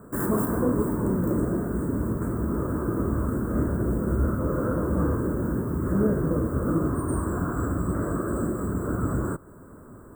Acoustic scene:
park